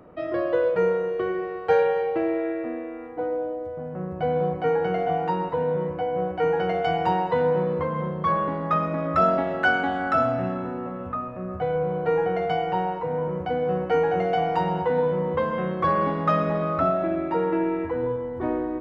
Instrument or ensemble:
solo piano